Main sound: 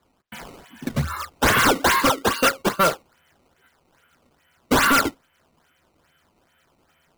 cough